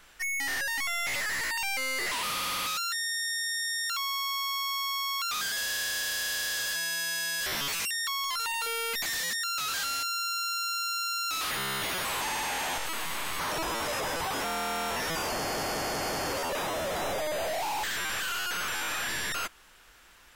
glitchy modem-type noises #7, changing periodically a bit like sample and hold, random walk through a parameter space, quite noisy. (similar to #8, except with even slower and varied S&H rate). these sounds were the results of an experimental program i wrote to see what could be (really) efficiently synthesized using only a few instructions on an 8 bit device. the parameters were randomly modulated. i later used them for a piece called "no noise is good noise". the source code was posted to the music-dsp mailing list but i can't find it right now.